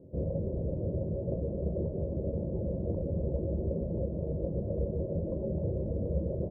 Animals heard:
Eastern Wood pewee, Hermit Thrush, Ovenbird, Scarlet Tanager